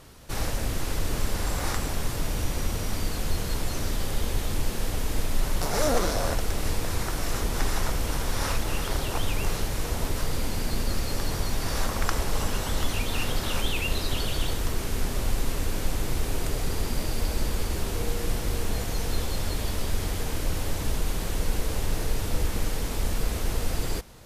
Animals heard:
Black-capped Chickadee, Black-throated Green Warbler, Dark-eyed Junco, Golden-crowned Kinglet, Purple Finch, Yellow-rumped Warbler